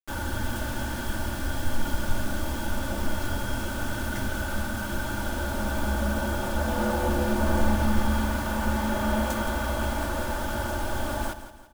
ambience in my driveway 07182013 1
Ambience recorded in my driveway at night after heavy rains.